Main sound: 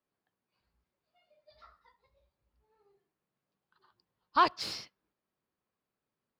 sneeze